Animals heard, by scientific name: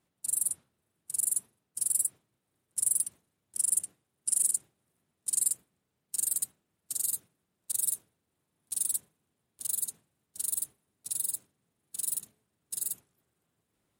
Stauroderus scalaris